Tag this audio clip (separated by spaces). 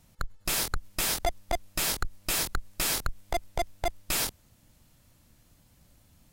80s casio drumloop loop pt1 retro samba